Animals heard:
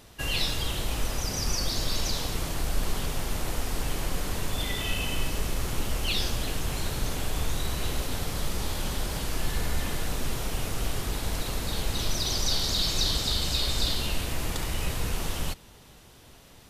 Chestnut-sided Warbler, Eastern Wood pewee, Ovenbird, Red-eyed Vireo, Wood Thrush